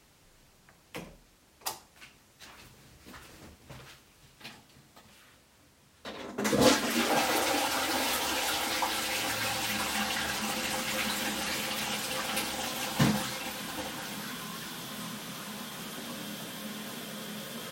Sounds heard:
footsteps, light switch, toilet flushing